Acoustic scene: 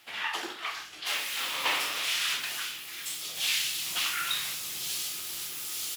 restroom